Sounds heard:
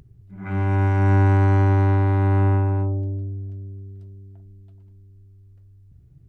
bowed string instrument, musical instrument, music